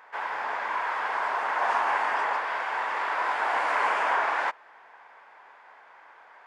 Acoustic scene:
street